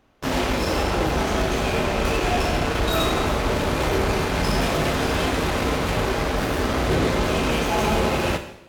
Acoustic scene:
subway station